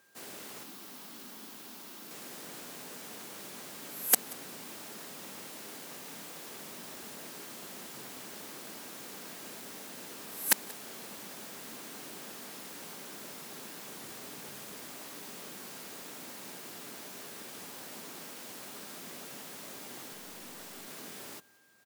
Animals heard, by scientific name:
Poecilimon pseudornatus